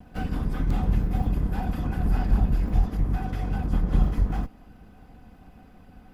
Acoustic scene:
car